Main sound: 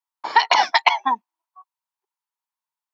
cough